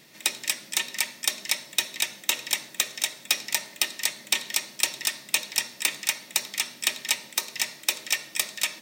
20090405.clock.mono.reverb
clock ticking. Sennheiser MKH 60 into Shure FP24 preamp, Edirol R09 recorder
clock, machine, tic, time, timer